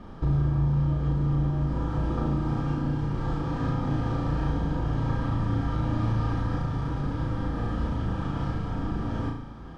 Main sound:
fire